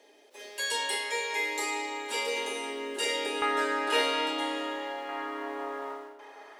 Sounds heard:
harp, musical instrument, music